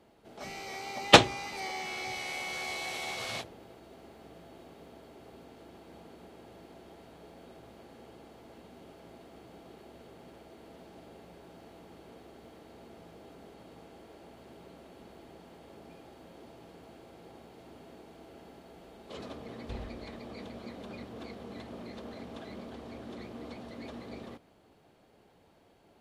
The sound of an industrial photocopier recorded from within the A5 tray whilst printing some flyers.
Office, Photocopier, Printing